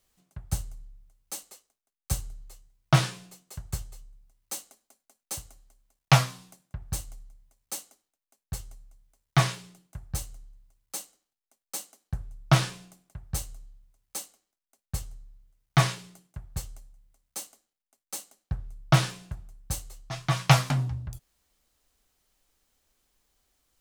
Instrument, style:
drum kit, rock